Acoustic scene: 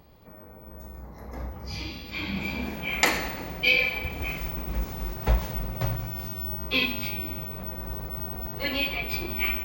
elevator